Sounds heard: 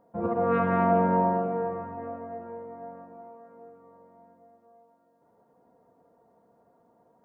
brass instrument, musical instrument, music